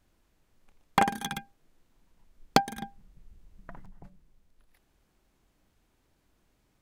This is a long sample of me hitting, scratching and rolling all sorts of stones against one another, somewhere in the Moroccan desert. The sounds are pretty good quality, recorded with a Sony PCM-D50.